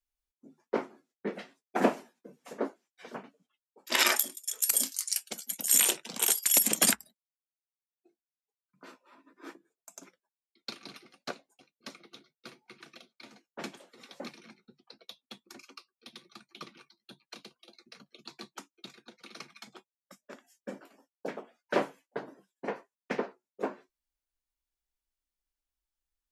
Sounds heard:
footsteps, keyboard typing, keychain